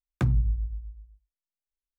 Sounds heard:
bass drum, drum, percussion, musical instrument, music